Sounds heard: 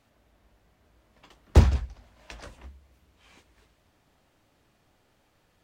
window open close